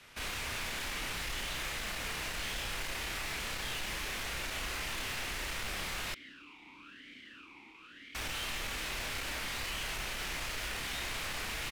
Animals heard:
Red-eyed Vireo